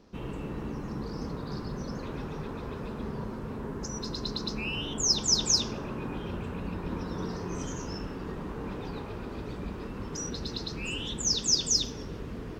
agua23 14may2008
san-mateo-county, alpine-lake